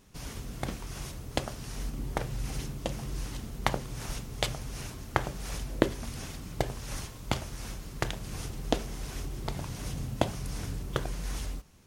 Pasos suaves 02
Pasos lentos y suaves en loseta. slow and soft Footsteps in tile.